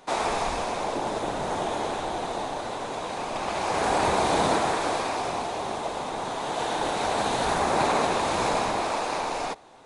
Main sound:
bird chirp